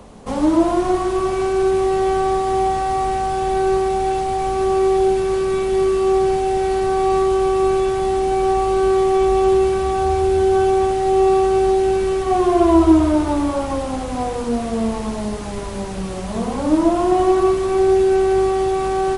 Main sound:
alarm